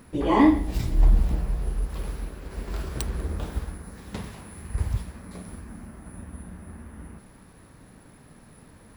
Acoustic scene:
elevator